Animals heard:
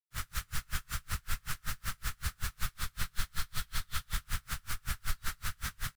Blackburnian Warbler, Ovenbird, Red-eyed Vireo